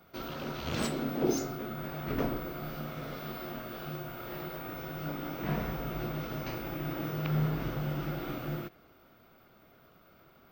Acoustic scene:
elevator